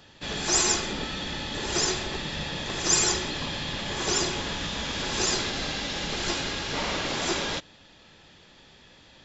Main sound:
slide rail